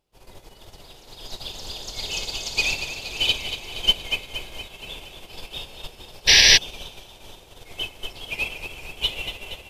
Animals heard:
American Robin, Black-throated Blue Warbler, Black-throated Green Warbler, Ovenbird, Red-eyed Vireo, Wood Thrush